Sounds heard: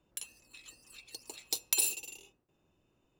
cutlery and silverware, dishes and pots and pans, domestic sounds and home sounds